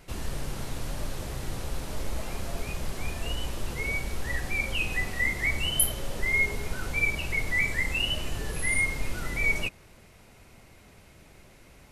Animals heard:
Yellow-backed Oriole